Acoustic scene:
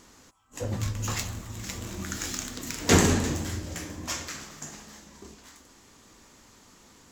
elevator